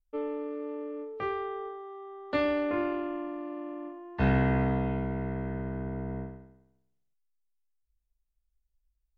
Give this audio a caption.
A simple sad melody for a game over screen.
When our hero dies and the screen fades to black, you know it's over, but that doesn't mean we can't re-start.
death, game-over, games, sad, soundtrack